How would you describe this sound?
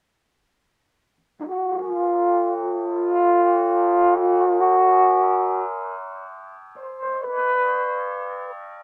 Rhinoceros Trumpeting Musical
Rhinos do not actually trumpet, but in Ionesco's play Rhinoceros they do. This is the sound of a fictional trumpeting rhinoceros created using a French horn and some editing. The rhinoceros is musical and seductive. Thanks to Anna Ramon for playing the french horn.
animal, elephant, french-horn, grunt, musical, rhino, rhinoceros, seductive, trumpet